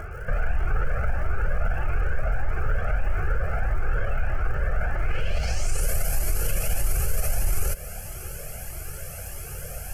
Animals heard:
Red-eyed Vireo